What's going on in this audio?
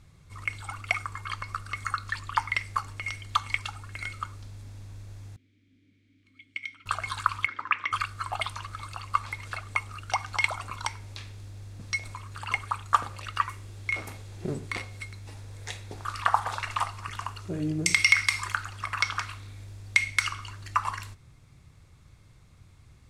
Paintbrush being cleaned in a jar - slower version
A paintbrush being rinsed/cleaned in a jar of water. Recorded with ZOOM H4N PRO.